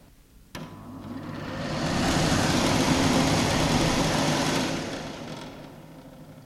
AVELINE Elodie 2013 2014 Séchoir
//////// Recording with using of Audacity (Time: 06,462sec)
Effect : reverberation (75% room size / pre-delay 10 ms / Reverberance 43% / Dampug 50% / Tone Low 100% / Tone High 100% / Wet gain -1 dB / Dry gain -1 dB / stereo Width 100% )
//////// Typologie : Continu Varié (V)
////// Morphologie:
- Masse : son seul complexe (nodal)
- timbre harmonique : terne, vibrant
- Grain : grain rugueux
- Allure : pas de vibrato, stable
- Dynamique : attaque douce et graduelle
Profil mélodique : variation glissante
Profil de masse / calibre : son couplé à du bruit
hand, hand-dryer, hygiene, campus, electric, restroom, wind, maintenance, dryer